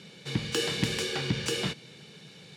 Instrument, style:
drum kit, jazz